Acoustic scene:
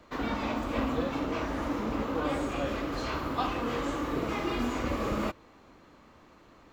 subway station